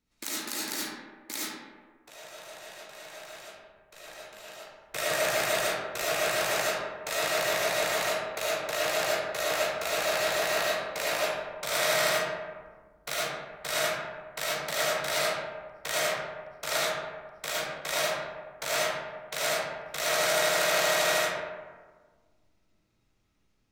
canon camera various clicks
various versions of taking photos on a modern canon camera, i think it was the DXMKII or sth?
canon, click, photography